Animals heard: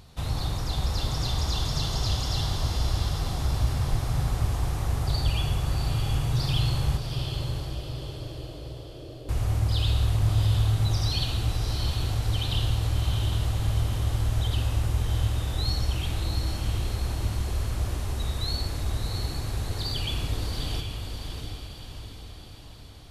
Eastern Wood-Pewee, Ovenbird, Red-eyed Vireo